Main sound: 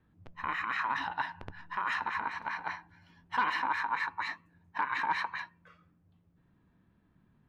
laughter